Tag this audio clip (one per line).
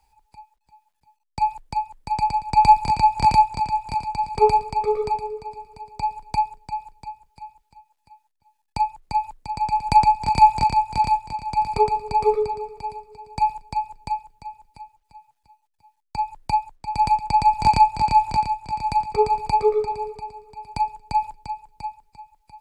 growl
delay
granular
synth
bell
electronic
experimental
glitch
processed
wobble
electro